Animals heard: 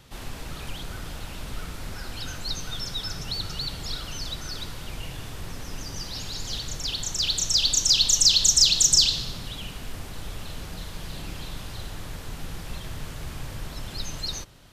American Crow, Chestnut-sided Warbler, Indigo Bunting, Ovenbird, Red-eyed Vireo